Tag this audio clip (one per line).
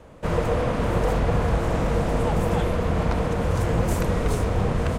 station
train